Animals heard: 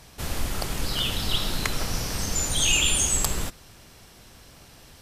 Black-throated Blue Warbler, Blackburnian Warbler, Red-eyed Vireo